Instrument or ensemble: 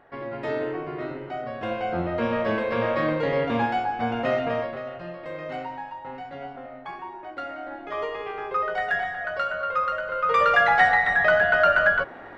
solo piano